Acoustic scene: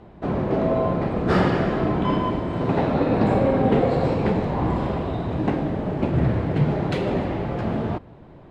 subway station